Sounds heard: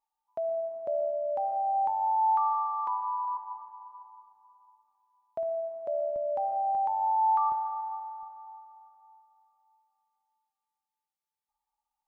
alarm